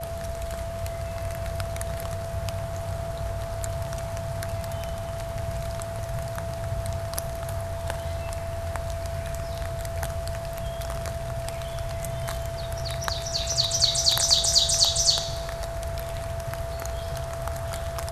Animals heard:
Ovenbird